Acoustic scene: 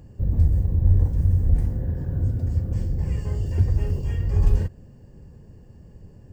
car